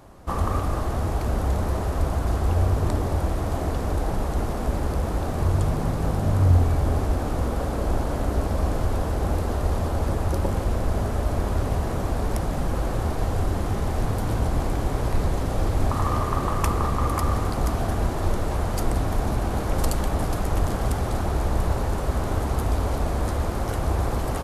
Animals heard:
Yellow-bellied Sapsucker